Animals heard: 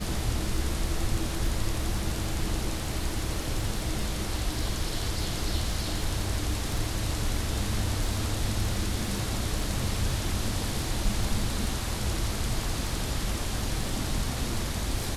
Ovenbird